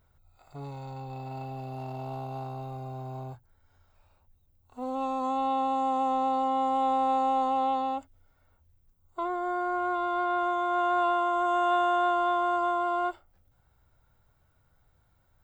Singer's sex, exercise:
male, long tones